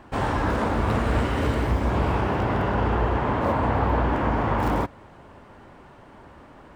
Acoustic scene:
street